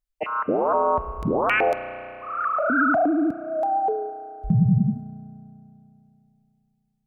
Droid Communications
Synthesised robot sounds using Andy Farnells (Designing Sound) Pure data patch for robotic sounds
Beeps, Communicate, Computer, Droid, Glitch, Machine, Robot, Speak, Speech